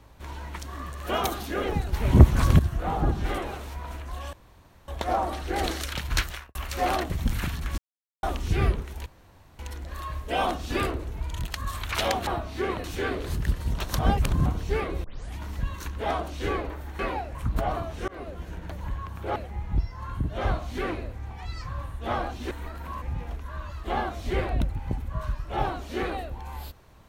June 3 2020 30421 PM black lives matter
Black Lives Matter rally in Kennebunk, ME on June 3, 2020 with about 150 participants lying face-down in a die-in with face coverings on, mid day. You can hear both close up and distant chanting in the crowd.